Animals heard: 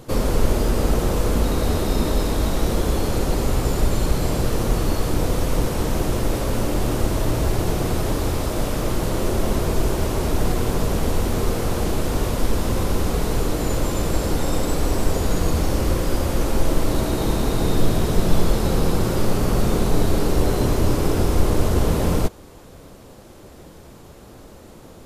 Black-throated Green Warbler, Dark-eyed Junco, Golden-crowned Kinglet, Winter Wren